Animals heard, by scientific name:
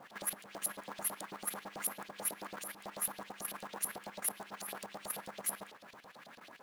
Hexacentrus unicolor